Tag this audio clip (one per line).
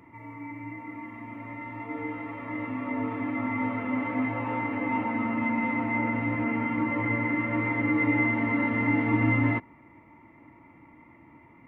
divine
dream
drone
evolving
experimental
multisample
pad
soundscape
sweet